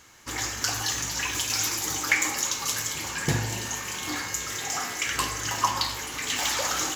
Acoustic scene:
restroom